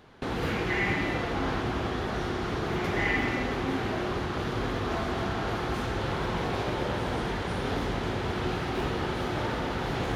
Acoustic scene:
subway station